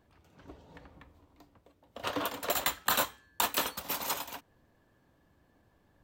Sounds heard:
cutlery dishes, wardrobe drawer open close